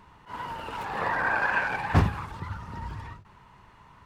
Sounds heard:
vehicle